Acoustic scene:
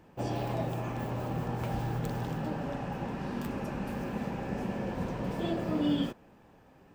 subway